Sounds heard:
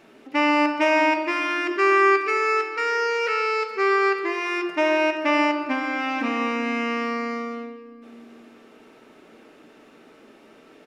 wind instrument and woodwind instrument, musical instrument, music